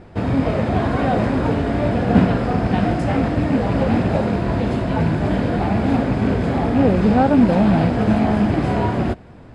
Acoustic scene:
crowded indoor